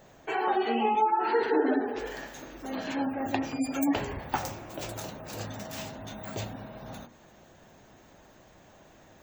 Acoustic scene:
elevator